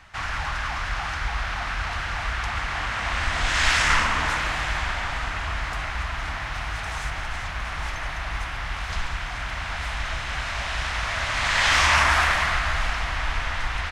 JM Recoletos (coches)
City sound of "Paseo de Recoletos" street, at Madrid (Spain). The cars are passing by.
Used: Sony portable MD, Aiwa stereo mic.